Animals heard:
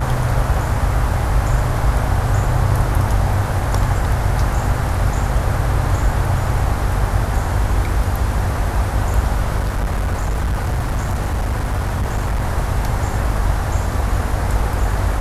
Northern Cardinal